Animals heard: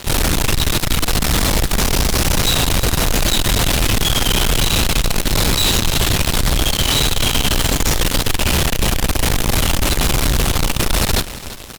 Black-capped Chickadee, Blue Jay, Dark-eyed Junco, Red-eyed Vireo